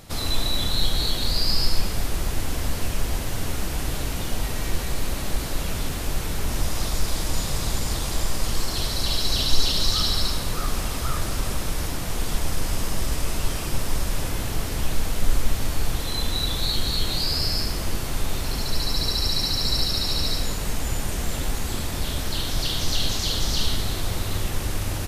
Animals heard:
American Crow, Black-throated Blue Warbler, Blackburnian Warbler, Ovenbird, Pine Warbler, Red Squirrel